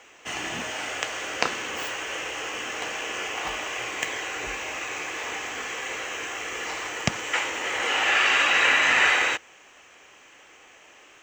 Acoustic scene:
subway